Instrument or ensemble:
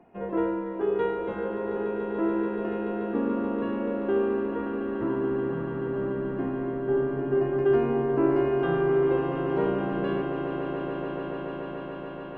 solo piano